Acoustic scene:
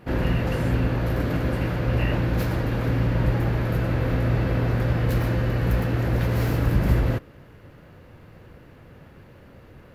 subway station